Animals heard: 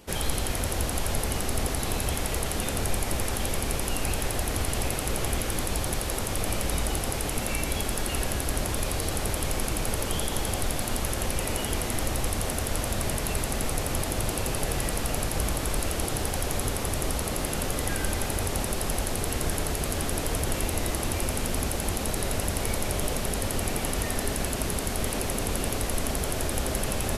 Wood Thrush